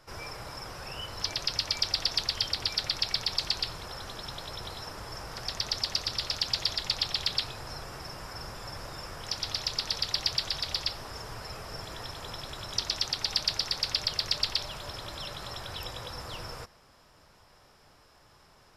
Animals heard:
Black-backed Puffback